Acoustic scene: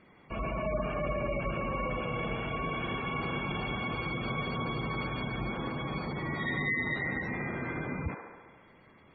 subway station